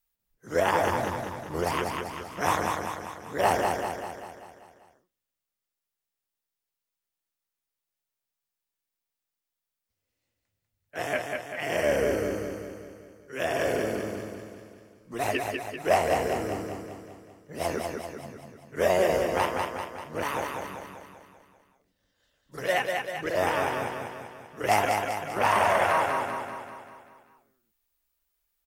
Solo Zombie 7
Single groaning zombie. Syncs at 08.24.14.
monster, zombie, undead, horror, solo, dead-season, voice, groan